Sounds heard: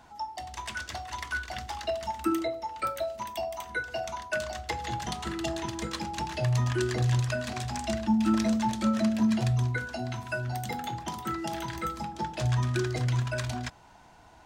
keyboard typing, phone ringing